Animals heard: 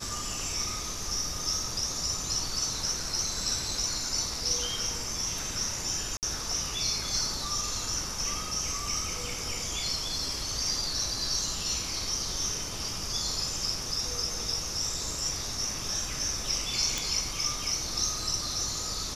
Black-throated Antbird, Bluish-fronted Jacamar, Undulated Tinamou, White-winged Becard, unidentified bird